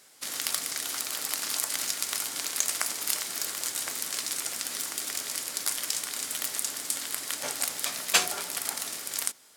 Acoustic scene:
kitchen